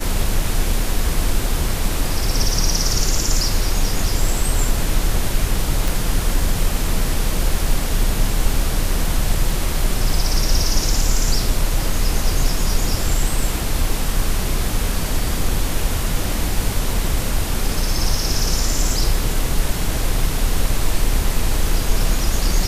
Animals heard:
Black-throated Green Warbler, Blackburnian Warbler, Northern Parula